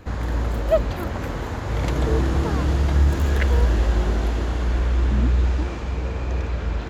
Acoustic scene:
street